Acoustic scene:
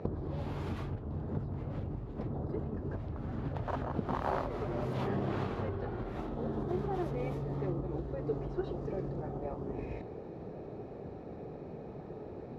car